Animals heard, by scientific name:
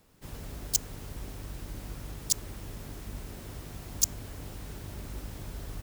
Eupholidoptera schmidti